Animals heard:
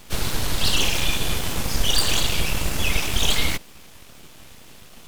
American Robin, Red-eyed Vireo